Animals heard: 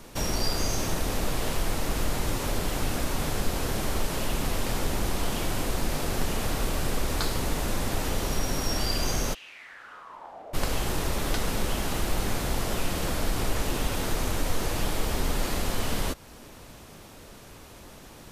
Black-throated Green Warbler